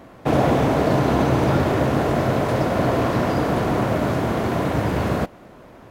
streetlife butane salesman 1
Street salesman of butane gas cylinders (Barcelona). Recorded with MD Sony MZ-R30 & ECM-929LT microphone.
street, salesman